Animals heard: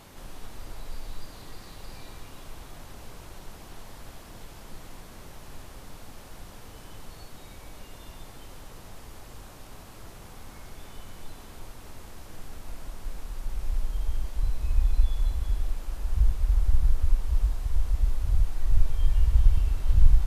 Hermit Thrush, Ovenbird